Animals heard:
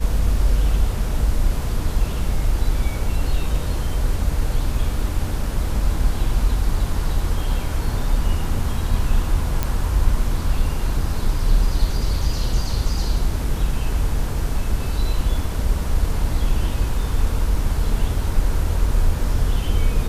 Hermit Thrush, Ovenbird, Red-eyed Vireo